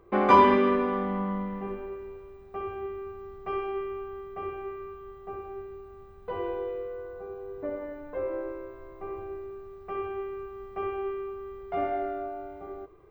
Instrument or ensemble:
solo piano